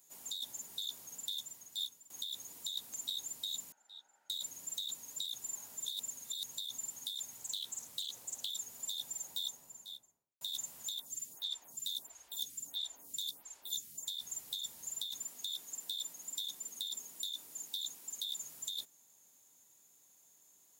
An evil insect scrapes his legs together as you scream in terror.